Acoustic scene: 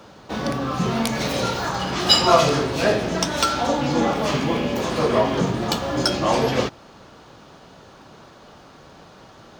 cafe